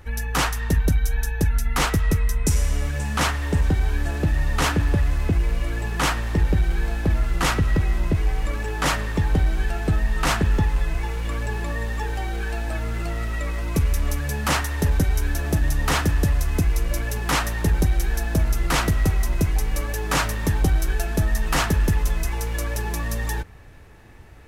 I used this music track for an experimental animation. This song rocks hard with a very electric tone. Very fast paced and in your face. Great for cinematic use! Created in FL Studio
acid-rock, band, dance, electric, guitar, hip-hop, metal, music, rock, rock-band, surprise, suspense, suspenseful